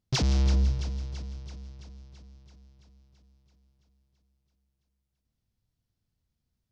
TBBASS C 90bpm
TB303 Bass hit with delay
delay, TB303